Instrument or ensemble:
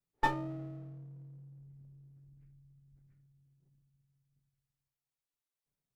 kalimba